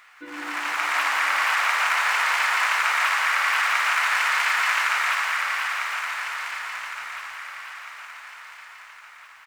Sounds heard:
applause, keyboard (musical), musical instrument, music, human group actions